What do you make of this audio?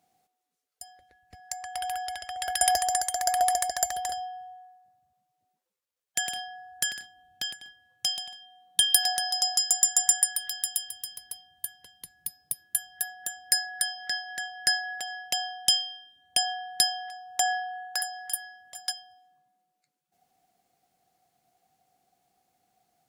wine glass spoon wooden stick
Sounds of a wine glass being hit with a steel spoon and wooden stick, single hits and repetitive fast hits for imitating a bell of sorts. Going into nice overtones in the second part. CAUTION: may get noisy and ear-piercing ;)
I recorded this for my own sound design purposes (game SFX) and thought I would share it with anyone who may find it useful - if you do, please help yourself and enjoy!